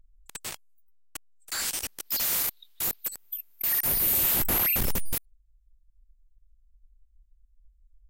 Results from running randomly-generated neural networks (all weights in neuron connections start random and then slowly drift when generating). The reason could be input compression needed for network to actually work. Each sound channel is an output from two separate neurons in the network. Each sample in this pack is generated by a separate network, as they wasn’t saved anywhere after they produce a thing. Global parameters (output compression, neuron count, drift rate etc.) aren’t the same from sample to sample, too.
glitch, lo-fi, digital, noise, harsh, neural-network, random